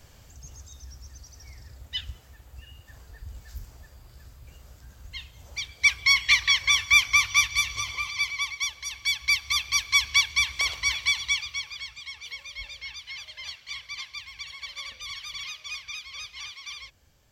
Brazilian bird - Gralha, recorded in Recanto da Saudade, in São Joaquim, Santa Catarina, Brasil.